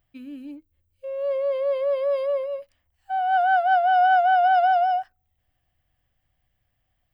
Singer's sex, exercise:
female, long tones